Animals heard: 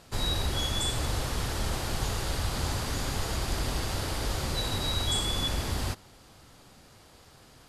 Black-capped Chickadee, unidentified bird